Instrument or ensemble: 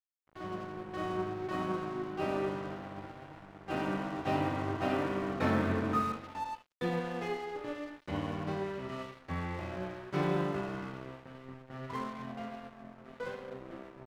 solo piano